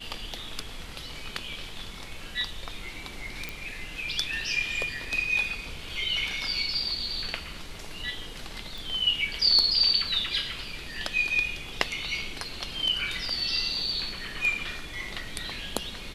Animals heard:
Apapane, Hawaii Amakihi, Iiwi, Omao, Red-billed Leiothrix